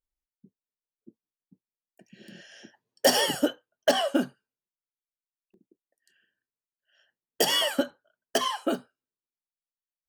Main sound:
cough